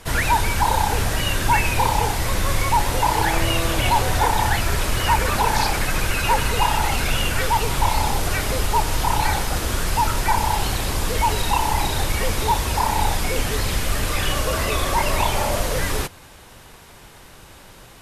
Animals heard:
Green Woodhoopoe, Ring-necked Dove, White-bellied Go-away-bird